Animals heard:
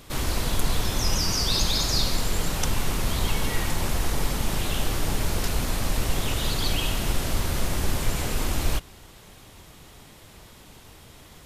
Chestnut-sided Warbler, Red-eyed Vireo, Wood Thrush